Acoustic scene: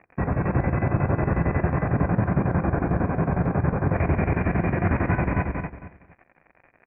subway